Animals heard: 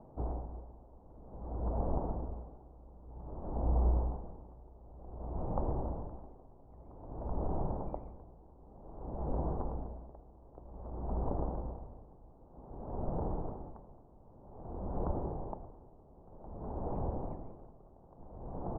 Ovenbird, Scarlet Tanager